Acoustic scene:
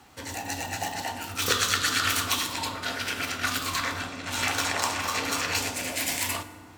restroom